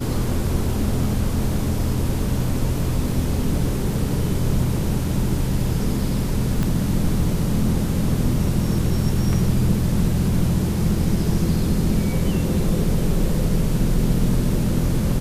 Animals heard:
Black-throated Green Warbler, Dark-eyed Junco, Hermit Thrush